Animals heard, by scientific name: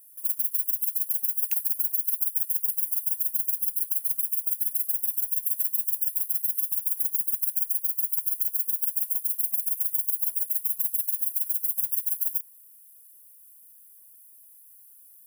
Tettigonia viridissima